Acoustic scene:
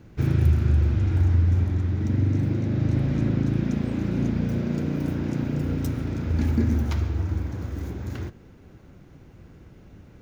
residential area